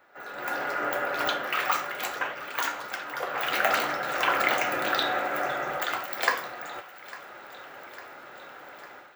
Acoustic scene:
restroom